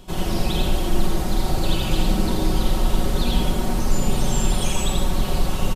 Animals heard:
Blackburnian Warbler, Ovenbird, Red-eyed Vireo